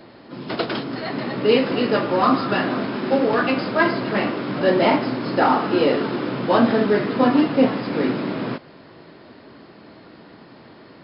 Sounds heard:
subway and metro and underground, rail transport, vehicle